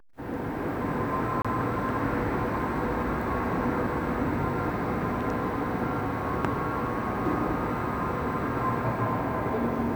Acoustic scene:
elevator